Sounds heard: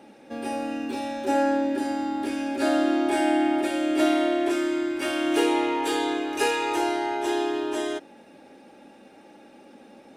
harp, musical instrument, music